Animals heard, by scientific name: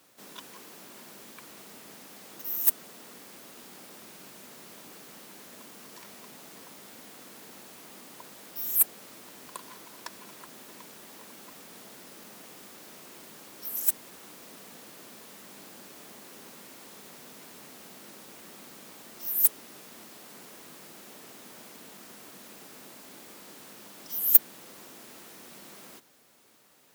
Poecilimon pseudornatus